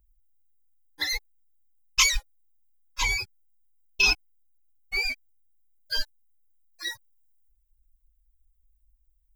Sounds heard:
wild animals, animal